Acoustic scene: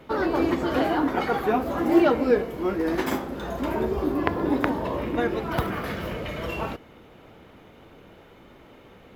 crowded indoor